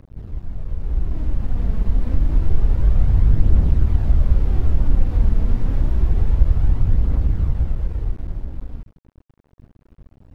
Bigwave to shallow 10 sec
A 10 second 'dark' wave sound, variation from approx 10 to 100 % volume, formed using Audacity. I wanted a more bass oriented type of sound, so I had to mess about a bit. This was initially brown noise, to which I applied the Equalizing curve 'RCA Victor 1947', then Normalized with a maximum amplitude of -1.0 dB
wind-noise-dark, rumble, artificial-wave, noise, electronic-wave, wave, relaxation, effects